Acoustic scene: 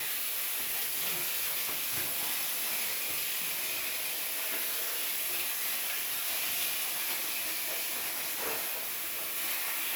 restroom